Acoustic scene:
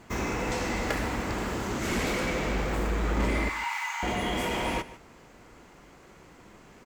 subway station